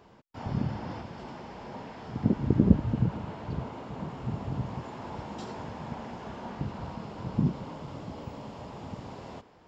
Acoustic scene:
street